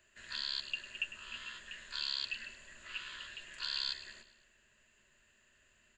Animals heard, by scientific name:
Boana bischoffi, Scinax perereca, Sphaenorhynchus surdus